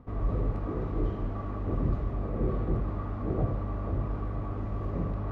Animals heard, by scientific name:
Barbitistes ocskayi